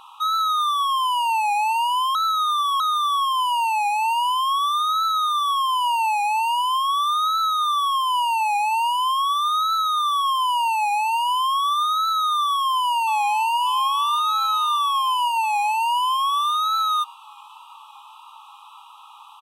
Synthesized high pitch siren.
This is a one of the results of my attempt to complete a school assignment.
We were supposed to create a siren sound with AudioGen synthesizer.
ambulance, police